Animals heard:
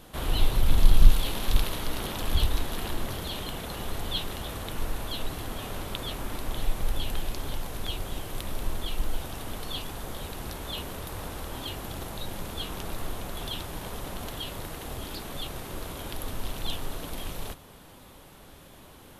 Hawaii Amakihi